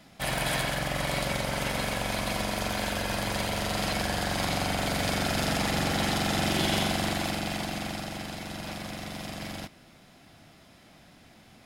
Noise made by a Sugar cane grinding machine...Recorded Using a Zoom h4n